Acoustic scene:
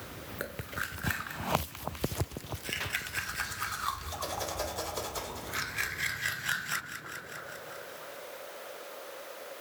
restroom